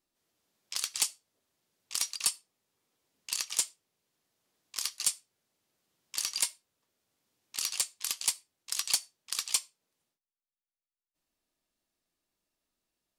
Racking slide on 1911 handgun.